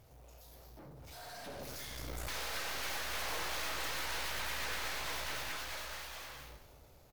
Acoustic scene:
restroom